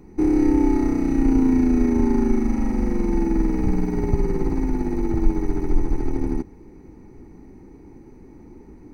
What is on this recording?
My Wii (which still works) is loud. I used a cheap contact mic on different points to get this recording.